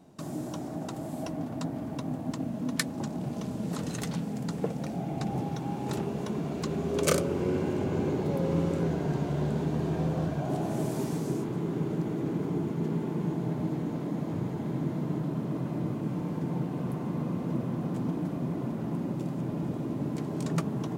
inside VW transporter driving
driving in a VW transporter
car, driving, motor